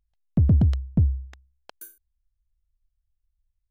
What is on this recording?
Rhythmmakerloop 125 bpm-43
This is a pure electro drumloop at 125 bpm and 1 measure 4/4 long. A variation of loop 42 with the same name. An electronic kick, some side sticks and a single hihat or cymbal. It is part of the "Rhythmmaker pack 125 bpm" sample pack and was created using the Rhythmmaker ensemble within Native Instruments Reaktor. Mastering (EQ, Stereo Enhancer, Multi-Band expand/compress/limit, dither, fades at start and/or end) done within Wavelab.
125-bpm, drumloop, electro